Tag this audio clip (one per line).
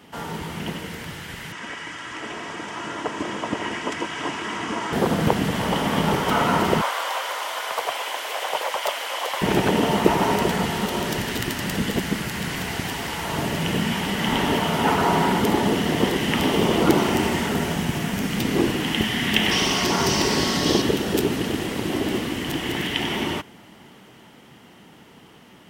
bridge
cable
contact
contact-microphone
field-recording
Fishman
Golden-Gate-Bridge
piezo
sample
sony-pcm-d50
V100
wikiGong